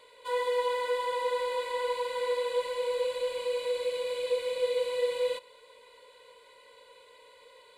Processed female voice singing high notes.